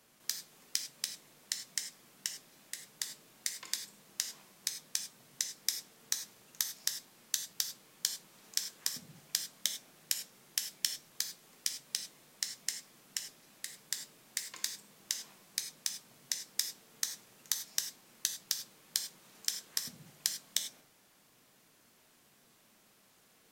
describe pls
mySound GWAEtoy pairofpliers
Etoy, colour, mySound, texture